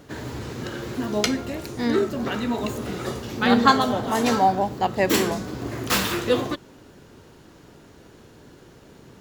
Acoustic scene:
restaurant